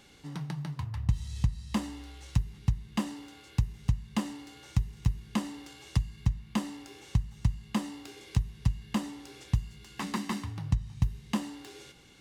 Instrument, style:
drum kit, rock